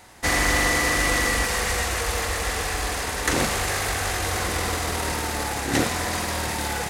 Moottoripyörä, vanha, ajoa asfaltilla / An old motorbike, start, riding on asphalt about 80 km/h, stopping, switch off, Ural 650 cm3, a 1961-1990 model
Ural 650 cm3, vm 1961-1990. Käynnistys, ajoa mukana asfaltilla n. 80 km/h, pysähdys, moottori sammuu. (Ural, sivuvaunullinen, venäläinen IMZ, 4-taht.).
Paikka/Place: Suomi / Finland / Kitee / Kesälahti
Aika/Date: 08.07.1994
Finnish-Broadcasting-Company, Motorcycling